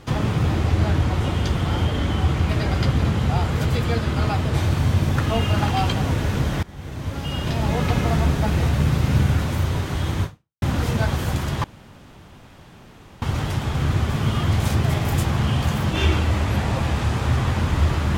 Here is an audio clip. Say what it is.
Sound of air pump at a gas station
Sound of an air pump at a gas station (often known as a petrol bunk or a petrol pump locally) in Bengaluru, Karnataka state, India in a winter evening.
air-pump, Bengaluru, bengaluruconfinementsoundscape, gas-station, India, Karnataka